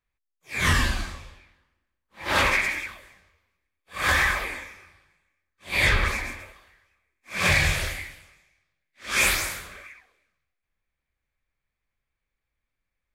Tonal Whoosh
air, swoosh, tonal